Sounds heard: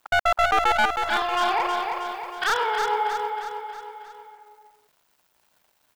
telephone, alarm